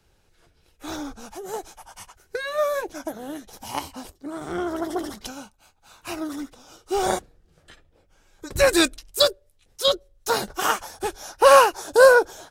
Male screaming very close to the mic
Own personal scream I did for my movie Rain Machine
It's magical to add secretly your own voice to an actor
crazy, falling, pain, yell